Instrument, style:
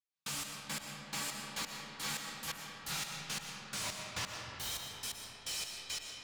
drum kit, punk